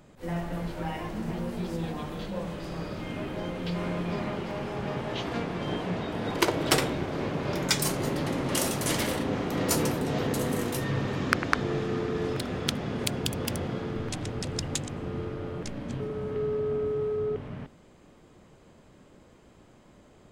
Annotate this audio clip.
A lover finds it hard to say goodbye at the airport.